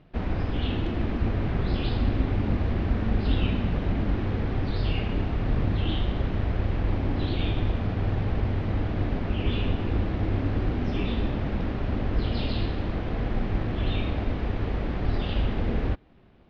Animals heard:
Red-eyed Vireo